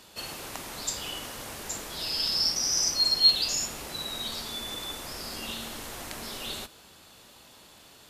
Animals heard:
Black-capped Chickadee, Black-throated Green Warbler, Red-eyed Vireo